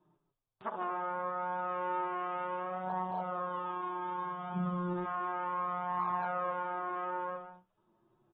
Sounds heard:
trumpet, brass instrument, musical instrument, music